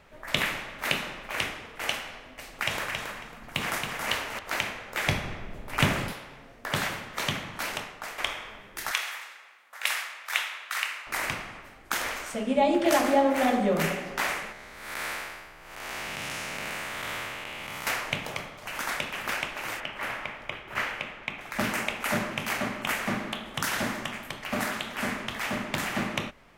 a female voice instructs on a basic flamenco rhythm, audience clap hands trying to keep pace (without much success at first, better near the end).Edirol R09 internal mics